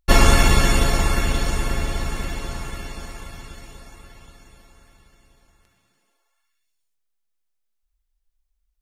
magic wand
nice soft hit from space
space, mystical, hit